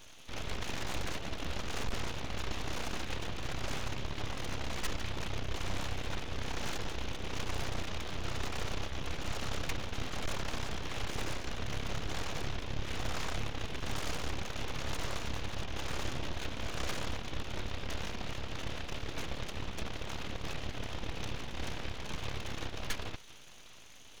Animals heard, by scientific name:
Leptodactylus podicipinus